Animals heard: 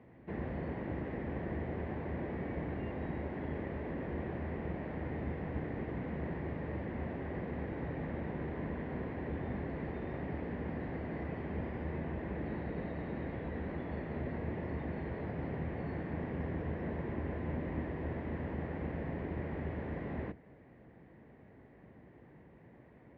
Hermit Thrush, Winter Wren